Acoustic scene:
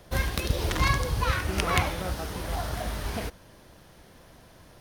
park